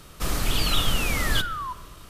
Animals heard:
American Crow, Red-eyed Vireo